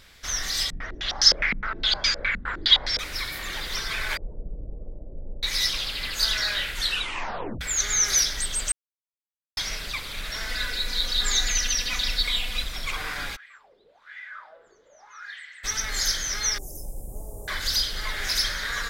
Scottish Village birds
It was early in the morning in May when I recorded this track in Aberfeldy / Scotland. I used the Soundman OKM II microphones in the boundary layer way and a Sony TCD-D7 DAT recorder. Plenty of craws and sparrows.